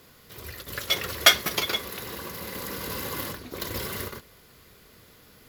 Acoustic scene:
kitchen